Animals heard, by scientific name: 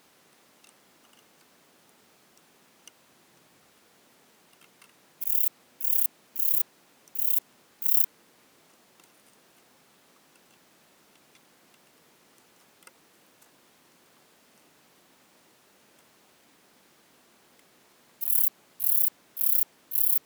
Rhacocleis buchichii